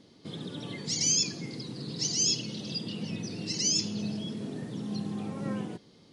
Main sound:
bird chirp